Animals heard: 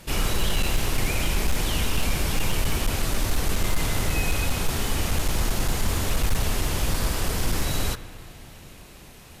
Black-throated Green Warbler, Hermit Thrush, Scarlet Tanager